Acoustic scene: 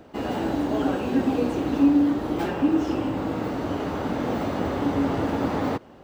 subway station